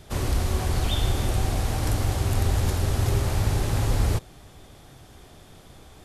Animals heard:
Red-eyed Vireo